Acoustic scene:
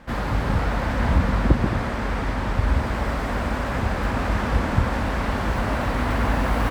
street